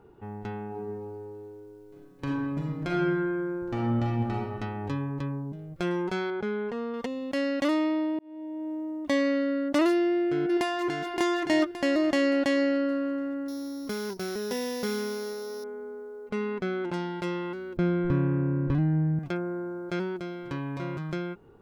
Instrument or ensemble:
acoustic guitar